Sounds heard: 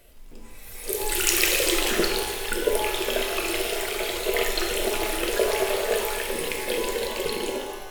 sink (filling or washing), water, domestic sounds and home sounds